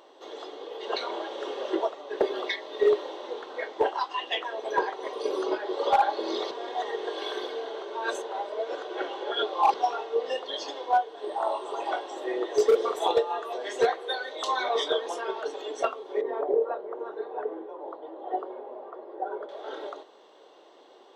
01 Installation Paki
Guys from Pakistan selling beer on the street in Barcelona, they gather and chat around as they also sell fried Samosas
barcelona, beer, catalunya, cerveza, paki, samosa, spain